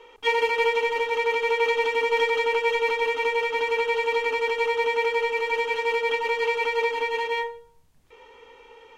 violin tremolo A#3
tremolo, violin